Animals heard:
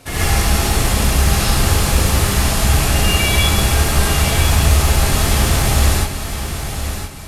Wood Thrush